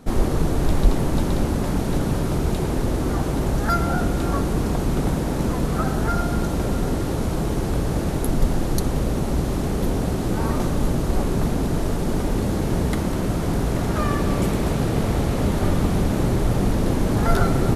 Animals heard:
Canada Goose